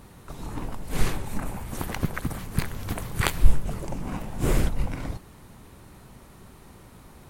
Horse Graze 1
Recording of a horse grazing a grass in a field
animal, chew, chewing, eat, eating, grass, graze, horse